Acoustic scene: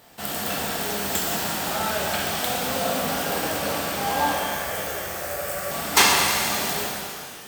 restaurant